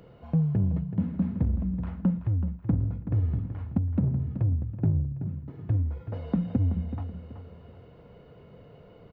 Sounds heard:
drum kit, percussion, musical instrument, music